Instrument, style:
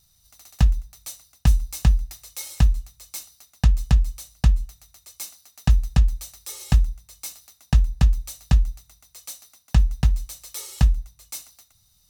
drum kit, funk